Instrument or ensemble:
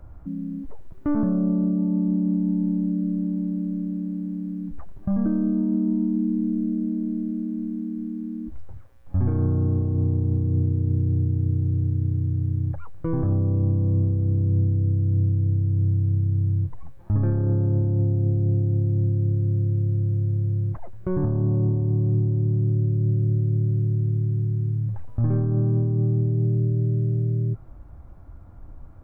electric guitar